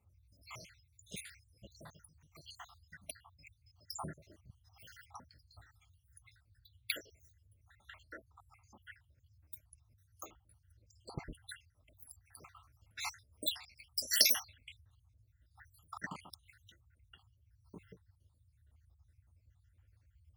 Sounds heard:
door open close, footsteps, keychain, light switch